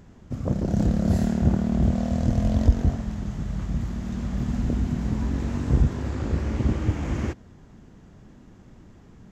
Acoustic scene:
street